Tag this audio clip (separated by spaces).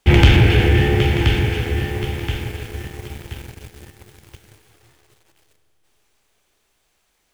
fx voice mystical hit